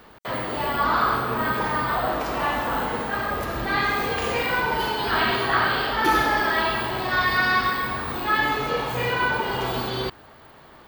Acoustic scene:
cafe